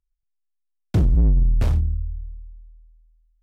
HK rekt doubletapB
I made this in max/mxp.
kick-drum, bass-drum, kickdrum, bass, B, drum, percussion, saw, distortion, kick, noise, oneshot, overdriven, distorted